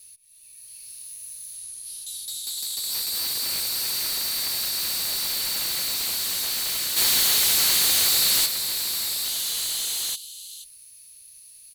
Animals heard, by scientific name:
Neocicada hieroglyphica